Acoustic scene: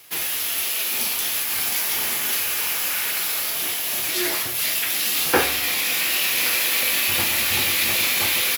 restroom